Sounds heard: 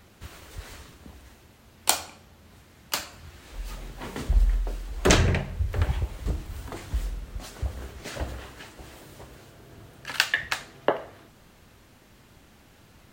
door open close, footsteps, light switch